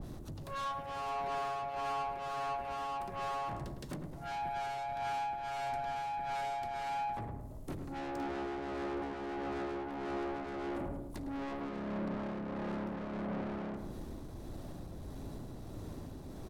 Pump Organ - C Major chords
Recorded using a Zoom H4n and a Yamaha pump organ, I played the C major chords across the keyboard.
organ, c, chords